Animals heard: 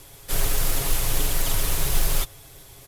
Warbling White-eye